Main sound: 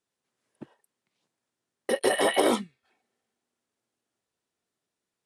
throat clearing